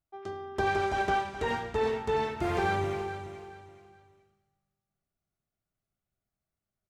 Mini News Jingle
Short. Intense. It's news time.
breaking-news, intro, news, short, headline, announcement, tv, mini, jingle